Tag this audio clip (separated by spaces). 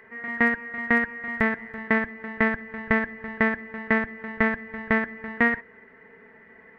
bpm minimal 120 synth electro-house delay house electro